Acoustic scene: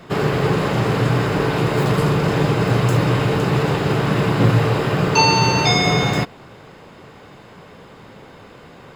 elevator